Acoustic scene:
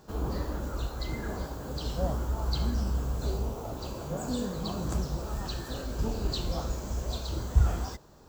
park